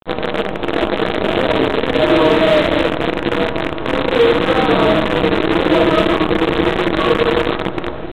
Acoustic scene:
subway station